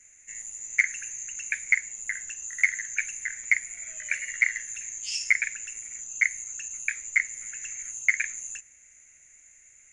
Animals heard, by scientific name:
Dendropsophus minutus, Leptodactylus podicipinus, Physalaemus albonotatus, Pithecopus azureus